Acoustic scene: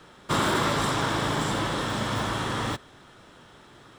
street